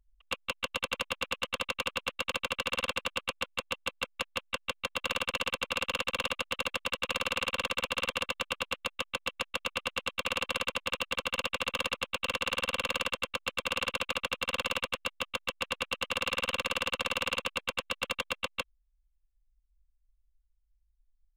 Geiger Counter Clicks
The sound of a geiger counter. Simulated, using Benboncan's beautiful click sound and bash and sox to create a semi-random, organic feel to it.
Plaintext:
HTML: